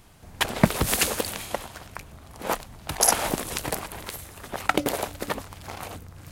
Kicking a pile of gravel. Several particles hitting a metal fence a few feet away. Then trying to brush it back together with feet, "accidentally" hitting a plastic bottle.